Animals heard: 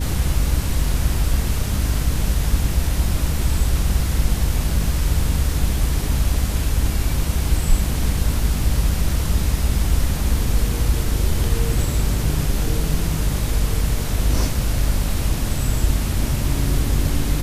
Brown Creeper